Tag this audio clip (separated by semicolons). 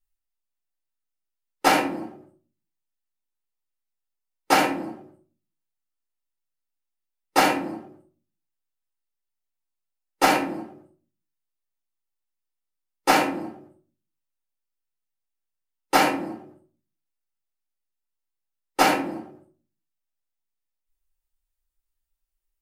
Table; Sydney; Slam; Ringtone; City; 21; Salute; Australian-Government